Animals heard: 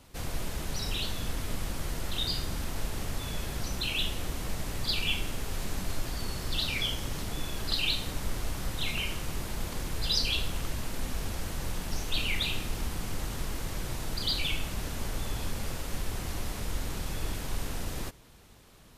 Black-throated Blue Warbler, Blue Jay, Red-eyed Vireo